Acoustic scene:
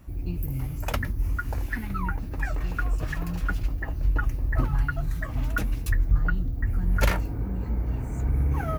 car